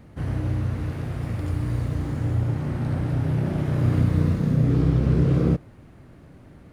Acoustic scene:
street